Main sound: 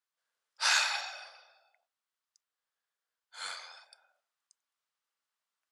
sigh